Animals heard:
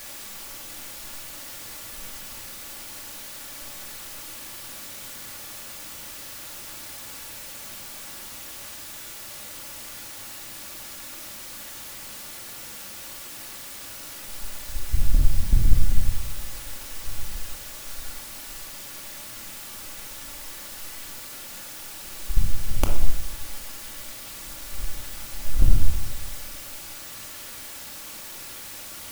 Hawaii Amakihi